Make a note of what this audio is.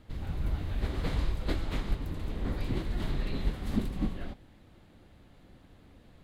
Blackfriars - Announcement the station is closed